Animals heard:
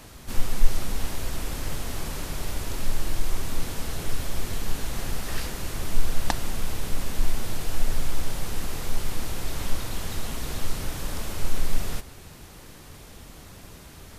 Ovenbird